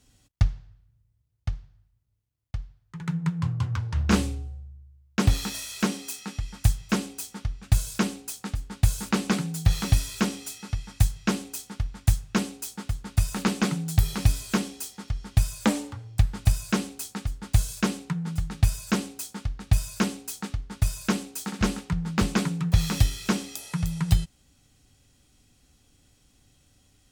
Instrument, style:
drum kit, jazz